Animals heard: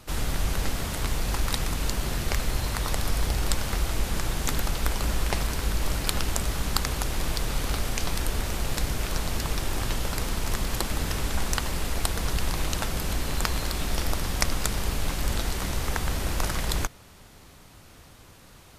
Black-throated Green Warbler